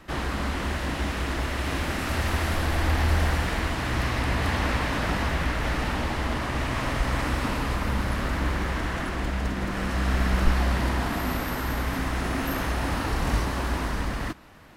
city traffic day
City traffic during day.
field-recording, cars, city, street, traffic, day, bus